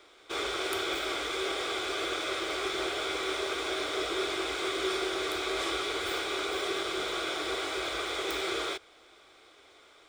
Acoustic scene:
subway